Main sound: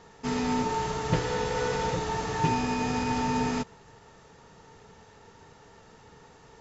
slide rail